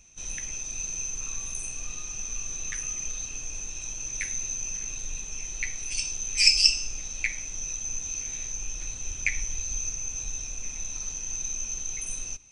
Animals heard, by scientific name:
Dendropsophus minutus, Pithecopus azureus